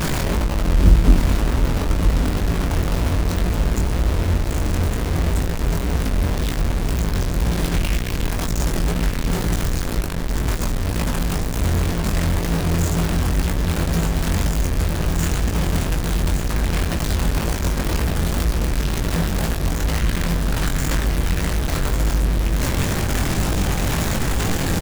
A bit of a distant thunderstorm, recorded at the beginning of June, using a FEL preamp and Shure wl-183 microphones into an iriver ihp-120.
athmosphere, field-recording, thunder, thunderstorm